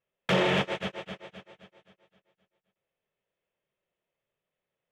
Heavily processed noise